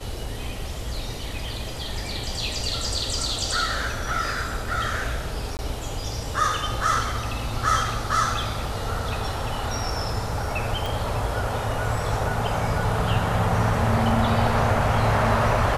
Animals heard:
American Crow, Gray Catbird, Ovenbird, Red-winged Blackbird